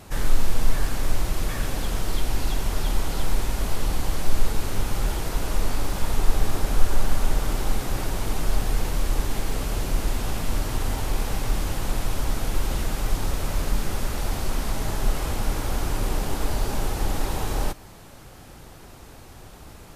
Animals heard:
American Crow, Ovenbird